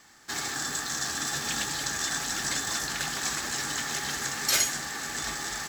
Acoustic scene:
kitchen